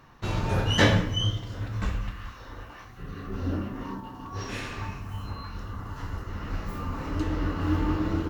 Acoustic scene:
elevator